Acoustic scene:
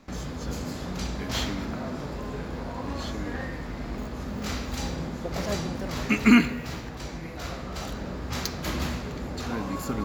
cafe